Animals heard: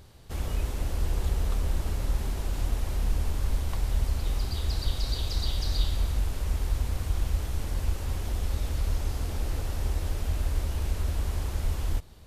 American Robin, Ovenbird